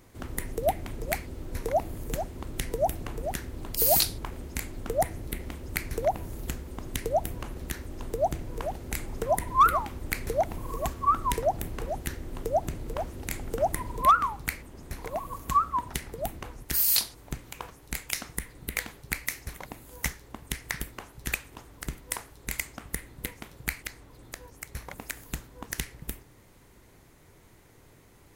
SonicPostcard WB Felix
Here's the SonicPostcard from Felix, all sounds recorded and composition made by Felix from Wispelbergschool Ghent Belgium
belgium, cityrings, ghetn, sonicpostcards, wispelberg